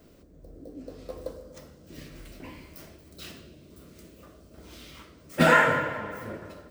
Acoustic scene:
elevator